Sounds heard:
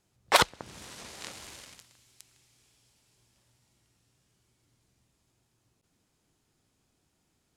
fire